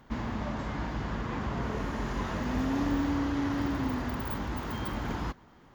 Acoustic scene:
street